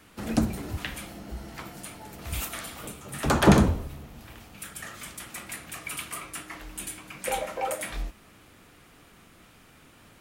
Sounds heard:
door open close, keyboard typing, phone ringing